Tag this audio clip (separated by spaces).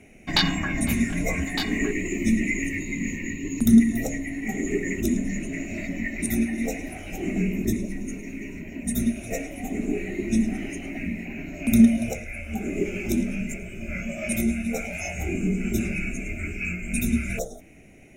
sound voice Stick fx Air drumstick delight looping muzak Schizoid Noise tambour